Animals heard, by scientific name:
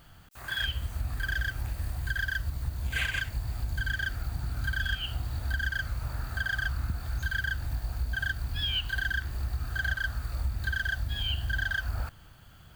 Oecanthus fultoni